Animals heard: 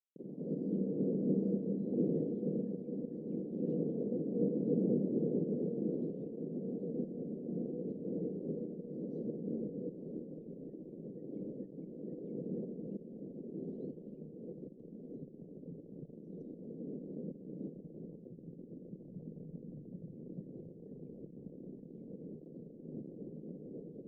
Hawaii Amakihi, Northern Cardinal